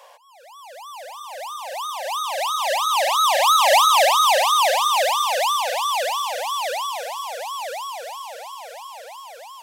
Siren Doppler
A synthesized siren sound approaches and departs with doppler (pitch shifting) effect. No atmos. No L/R panning.